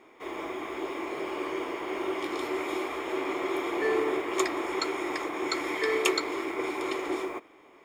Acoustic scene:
car